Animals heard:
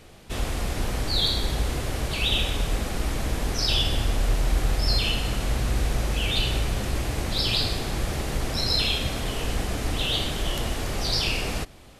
Red-eyed Vireo